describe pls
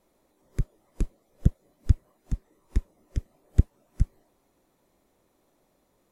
Recorded by mouth
jog, jogging, fast-walking